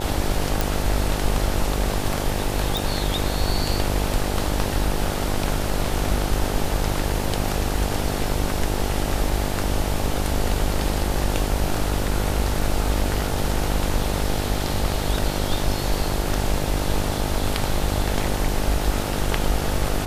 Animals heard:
Black-throated Blue Warbler